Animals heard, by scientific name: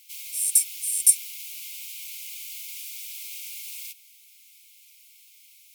Poecilimon nobilis